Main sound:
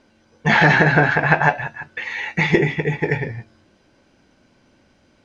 laughter